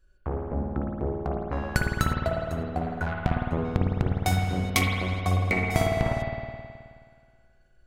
Mediso Vate
60bpm, Gb, mixolydian